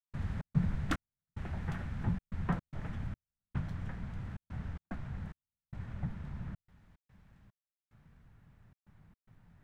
ohio storm
A short and strong thunderstorm passed over where I was staying. I stood on the porch and recorded it. The banging you hear is from large nuts falling on the roof from the wind.Recorded with the Zoom H4 on-board mics.
stereo, field-recording, rain, thunder, bang, wind, storm, geotagged, h4